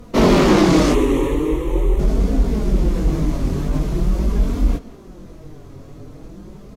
Venice Beach, California. The Pacific Ocean shortly before sundown. This sound can seamlessly loop. See my other EndlessOcean file for waves recorded slightly closer and more direct